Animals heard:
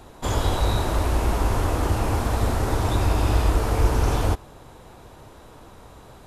Red-winged Blackbird